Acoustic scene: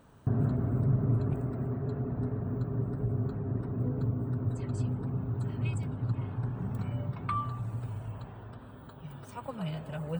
car